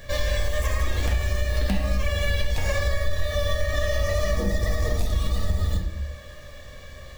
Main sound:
mosquito